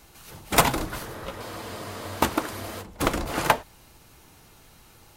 My deskjet 980C acting screwy. It didn't want to print so I went and grabbed my plextalk ptp-1 and recorded the sounds it made.